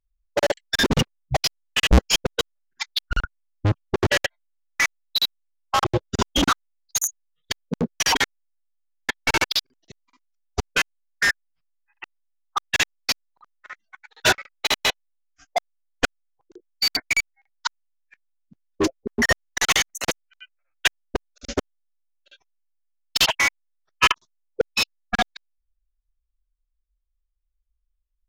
Video codec audio glitches
Audio glitches of a video conversion from mkv to mpg file.
errors, glitches, noises